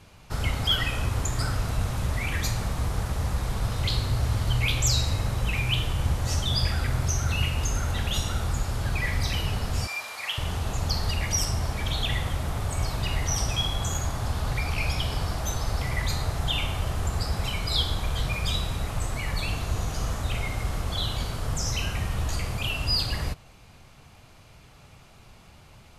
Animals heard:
American Crow, Gray Catbird